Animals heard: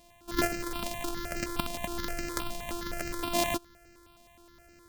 Apapane